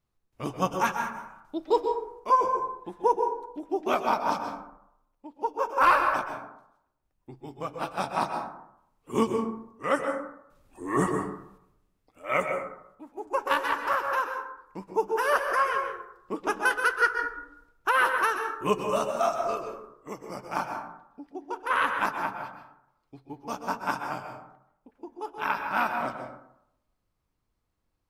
Sebastian Denzer - Monkey
Different emotions of a cartoon/anime style monkey in a war game.
shout, ape, speak, game, voice, character, animal, cartoon, language, monkey, english, scream